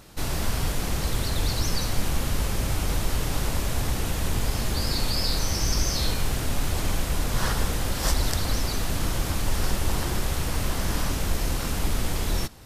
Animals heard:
Magnolia Warbler, Northern Parula